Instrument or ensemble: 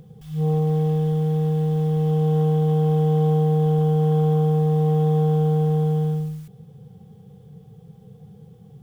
clarinet in bb